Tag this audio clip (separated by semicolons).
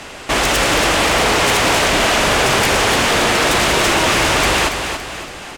ambiance; splash; water; splashing; swim; field-recording; pool; swimming